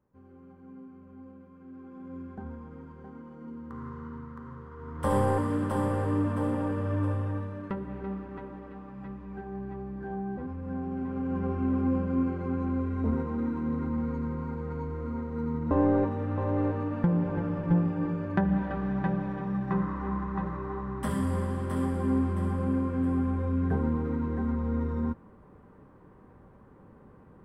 Cinematic guitar loop and fx 002
Cinematic guitar loop and fx.
Synths:Ableton live,Silenth1,Synth1
electronic, music, chord, synth, loop, electric, acoustic, ambience, pads, fx, Cinematic, original